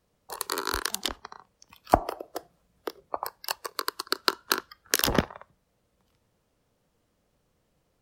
opening closing jewelry ring box eyeglass case
I opened and closed a creaky eyeglass case to approximate a ring box... the actual ring box I found was too quiet & not creaky enough. (I did also uploaded the quieter ring box.) This one is bold & loud!